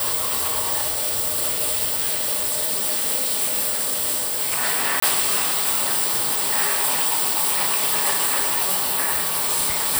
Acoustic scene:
restroom